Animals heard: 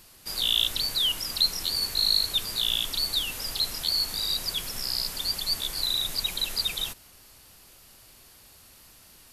Eurasian Skylark